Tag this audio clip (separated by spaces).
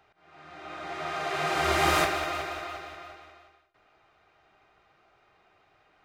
wavosaur trance rave reaper effect electronic made project uplift sound used club recorded reverb delay ping-pong house pan panning dance ahhhhhhh my synth1